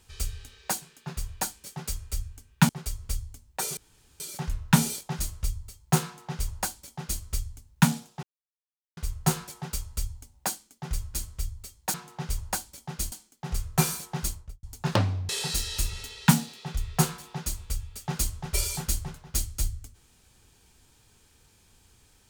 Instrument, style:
drum kit, middleeastern